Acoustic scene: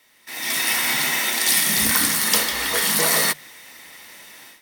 restroom